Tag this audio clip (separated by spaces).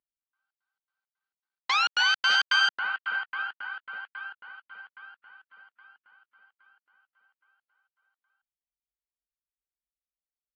Hit Trap chop